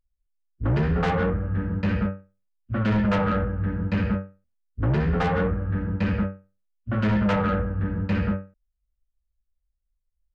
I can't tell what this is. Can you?
Pitching industrial bass loop (115bpm)
Loop made by putting a resonator with pitch automation and lots of other processing on the chopped up sound of dropping a pencil in a grand piano